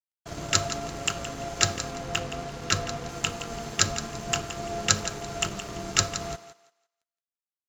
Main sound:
valve